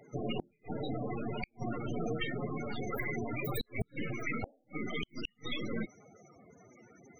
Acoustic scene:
restroom